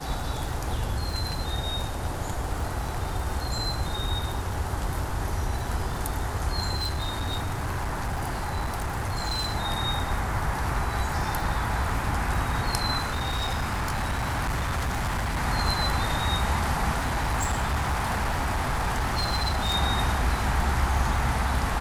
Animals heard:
Black-capped Chickadee